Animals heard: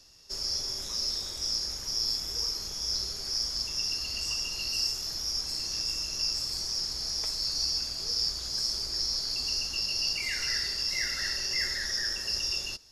Amazonian Motmot, Buff-throated Woodcreeper